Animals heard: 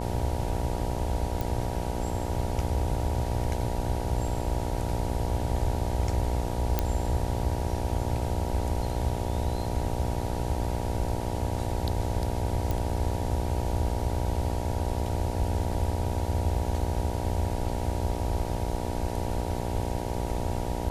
Eastern Wood-Pewee